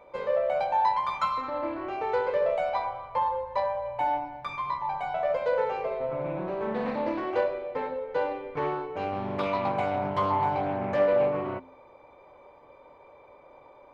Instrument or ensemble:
solo piano